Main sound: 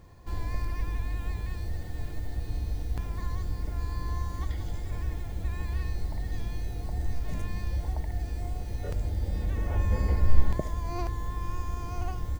mosquito